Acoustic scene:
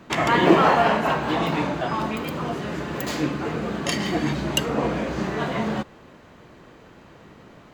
restaurant